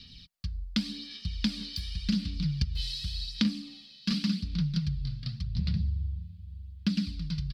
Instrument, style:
drum kit, rock